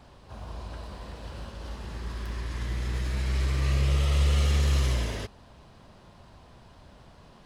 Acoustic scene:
residential area